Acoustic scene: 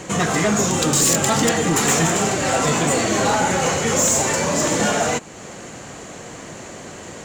cafe